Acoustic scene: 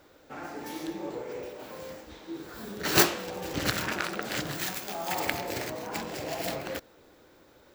restroom